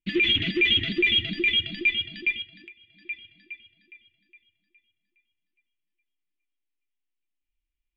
Short looped sequence processed with variable BPF, feedback delay line and reverb effects.
reverb, softsynth, delay, synthesis